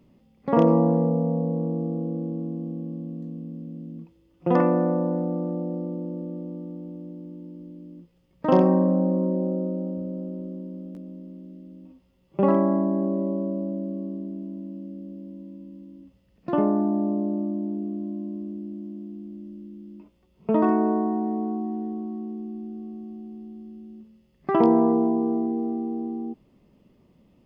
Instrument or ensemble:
electric guitar